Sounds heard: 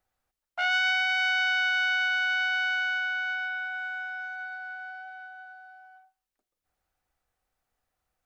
trumpet, brass instrument, musical instrument, music